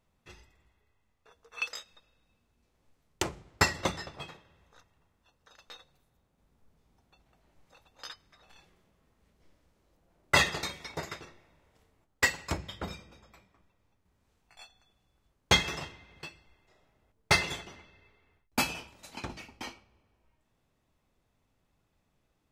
Throwing away glass bottles in a plastic glass trash container in a quiet courtyard.
bottle, bottles, break, breaking, container, echo, echoing, garbage, glass, junk, recycling, shards, shatter, shattered, smash, smashing, throw-glass, throwing-glass, trash